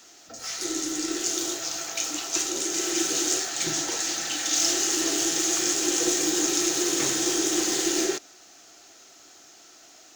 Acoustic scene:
restroom